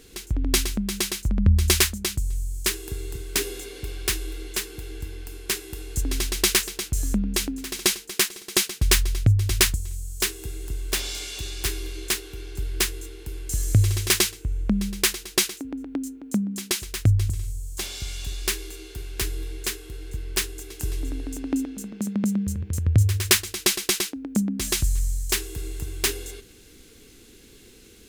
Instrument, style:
drum kit, latin